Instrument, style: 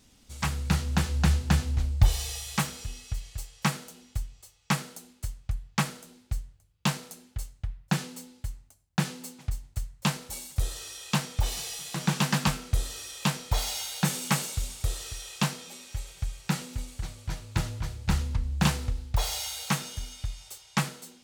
drum kit, rock